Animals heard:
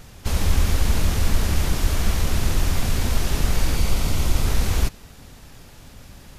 Black-throated Green Warbler